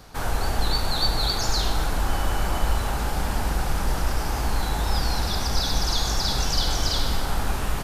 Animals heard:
Black-throated Blue Warbler, Blue Jay, Hooded Warbler, Ovenbird